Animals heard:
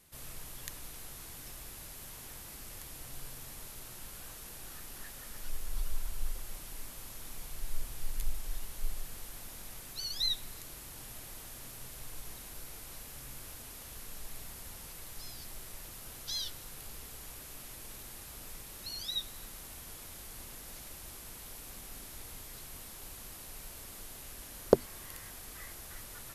Erckel's Francolin, Hawaii Amakihi